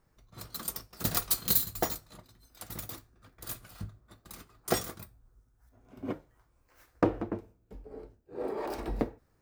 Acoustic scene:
kitchen